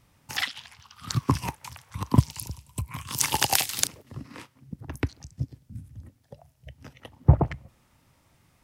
monster bite
this sound can be used in a horror or a creature scene. its perfect for a giant creature
horror, bite, eating, giant, monster, creature, squish, crunch